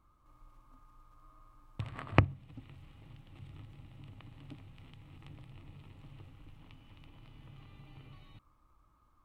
a record player playing a record.